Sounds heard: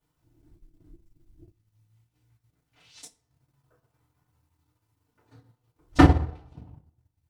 slam, door, domestic sounds and home sounds